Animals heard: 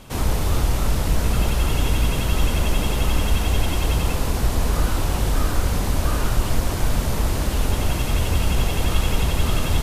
American Crow, Red-breasted Nuthatch